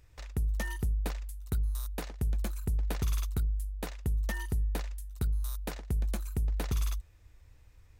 Glitch Drumloop
Short drumloop with a glitchy feel in it.